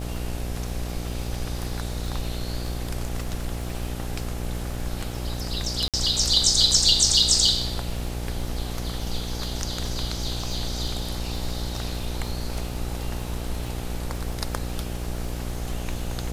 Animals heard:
Black-and-white Warbler, Black-throated Blue Warbler, Ovenbird, Red-eyed Vireo